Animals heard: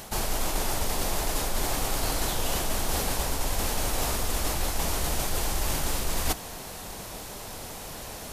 Blue-headed Vireo